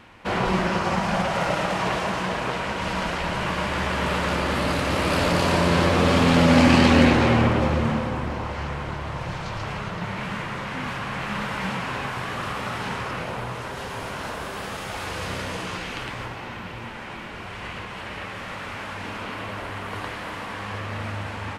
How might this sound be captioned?
Transito pesado de rodovia com muitos caminhões.